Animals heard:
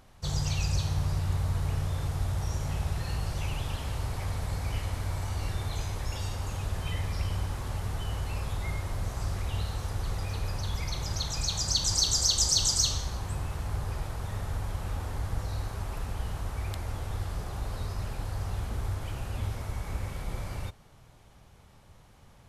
Gray Catbird, Ovenbird, Red-eyed Vireo